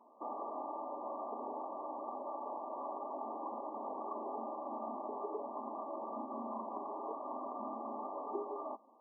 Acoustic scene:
restroom